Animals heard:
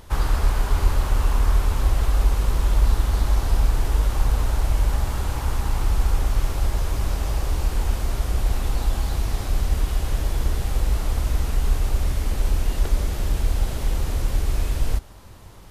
Ovenbird